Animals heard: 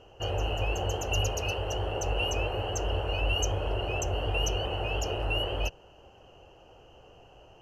Swamp Sparrow